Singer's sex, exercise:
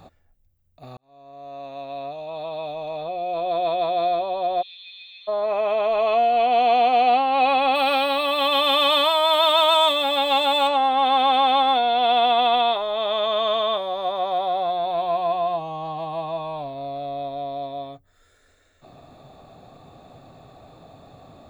male, scales